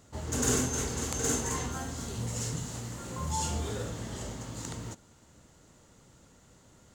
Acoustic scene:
cafe